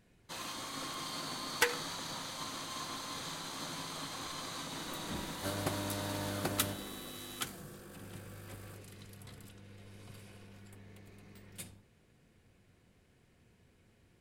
Sound of a vending coffee machine from the start to the end. Includes grinding of fresh coffee beans, the drop of the plastic cup, the fill and the beep at the end.
Recorded with a Zoom H4n indoor in a small lounge in January 2014. No further sound editing.